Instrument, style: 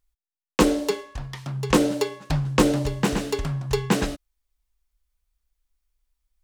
drum kit, soul